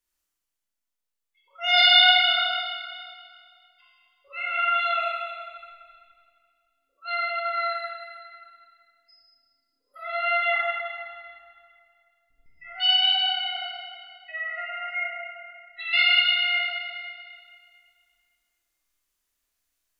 Cat Mew Compilation
Little kitten asking for attention meowing
meow-compillation, meow, cat, purred, miados, gato